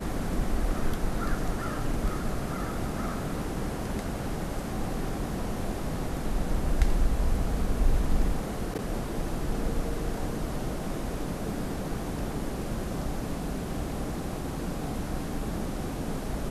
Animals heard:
American Crow